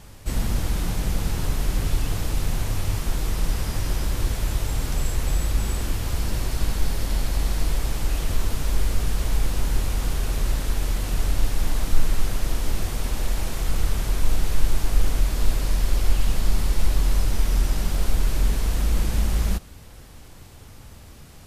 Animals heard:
Dark-eyed Junco, Golden-crowned Kinglet, Yellow-rumped Warbler